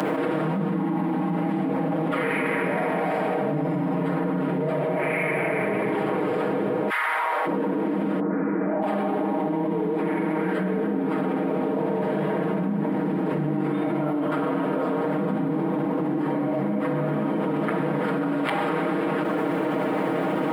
H002 haunted liontamer
Sounds for a horror ride or haunted house.
dark, ghosts, halloween, haunted-sounds, scary